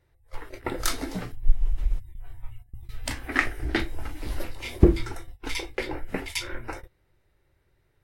Sitting On Office Chair
Used in quite office space.
indoors, chair, human